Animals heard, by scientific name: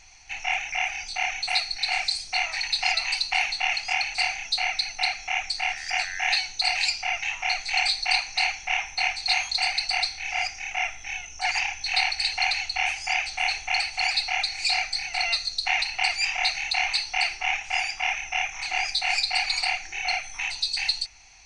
Boana raniceps, Dendropsophus minutus, Dendropsophus nanus